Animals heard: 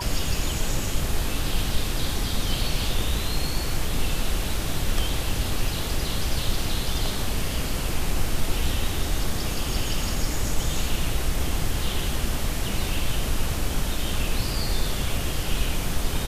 Blackburnian Warbler, Eastern Wood pewee, Ovenbird, Red-eyed Vireo